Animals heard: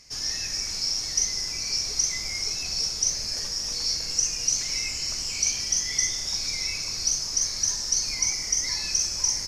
Black-tailed Trogon, Dusky-throated Antshrike, Gray-fronted Dove, Hauxwell's Thrush, Long-billed Woodcreeper, Spot-winged Antshrike, unidentified bird